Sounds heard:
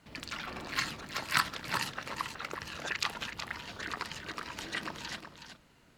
livestock and farm animals and working animals, animal